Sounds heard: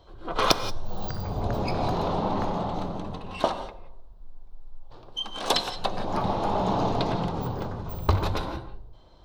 sliding door, door, domestic sounds and home sounds